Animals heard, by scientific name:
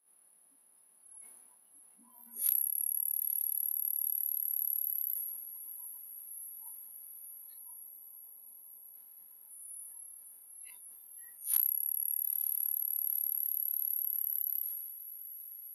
Cyphoderris monstrosa